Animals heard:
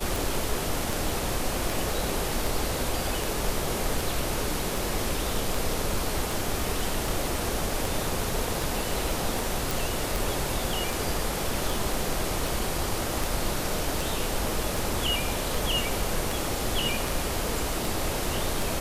American Robin, Pacific-slope Flycatcher